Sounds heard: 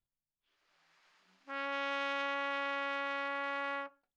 trumpet, brass instrument, musical instrument, music